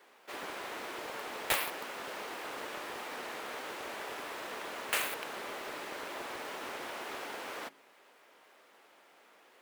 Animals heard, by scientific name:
Isophya modestior